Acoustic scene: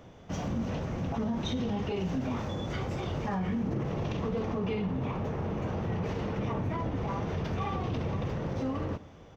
bus